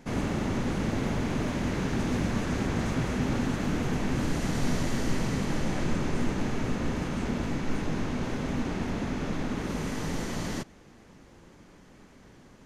Recorded with an iPhone 4 with Tascam stereo condenser mike, waiting for my train to Paris at the Liège Guillemins train station. We hear the size of the space at first then a passenger announcement and eventually trains letting off compressed air, trains arriving and departing and more announcements. Finally, some passengers passing by can be heard speaking.
announcement, arrival, Big, departure, hall, information, passenger, reverb, Station, train